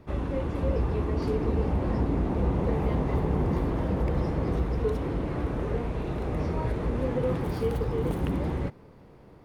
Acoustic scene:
subway